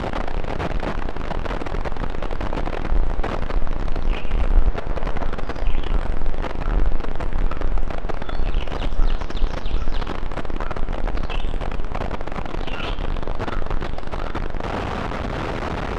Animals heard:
American Crow, Ovenbird, Red-eyed Vireo